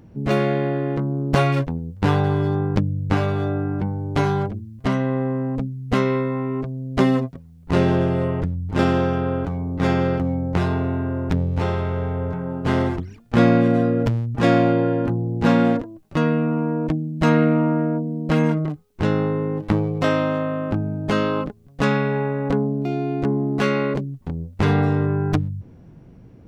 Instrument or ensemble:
acoustic guitar